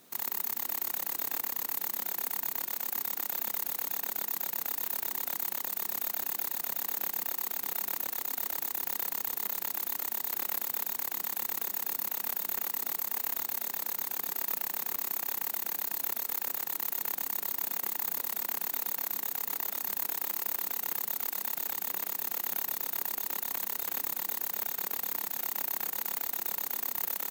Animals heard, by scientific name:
Anelytra tristellata